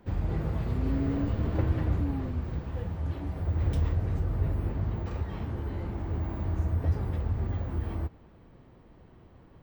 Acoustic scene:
bus